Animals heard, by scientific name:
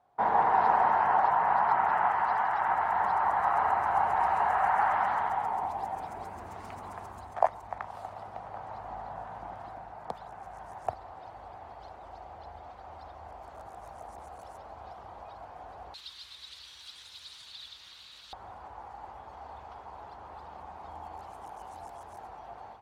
Omocestus viridulus